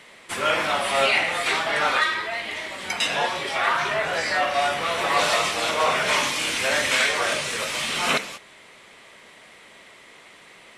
china pot bar 011110
01.11.2010: about17.30. in China Pot (China Kubek) Bar on Polwiejska street in the center of Poznan. I've pigged out.